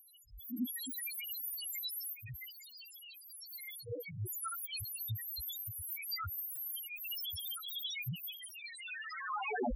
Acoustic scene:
kitchen